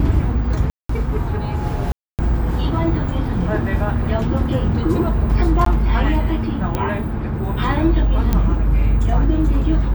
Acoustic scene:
bus